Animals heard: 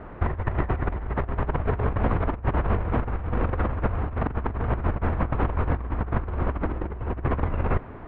Northern Cardinal